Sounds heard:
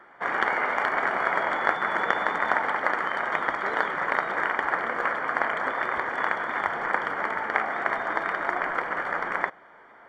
applause, human group actions